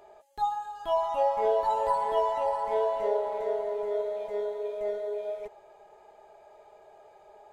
Soundscape Destiny
Made with Roland Jupiter 80.
synth, atmospheric, soundscape